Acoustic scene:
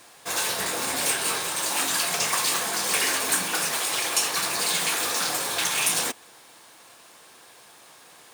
restroom